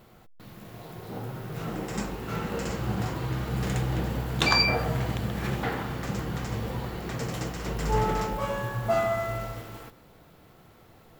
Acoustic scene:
elevator